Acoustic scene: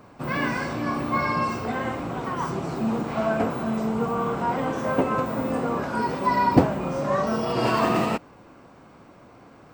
cafe